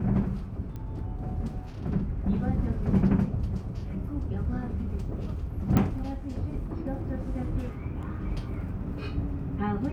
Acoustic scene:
bus